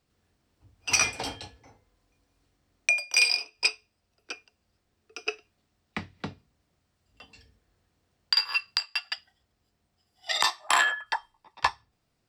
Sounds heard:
cutlery dishes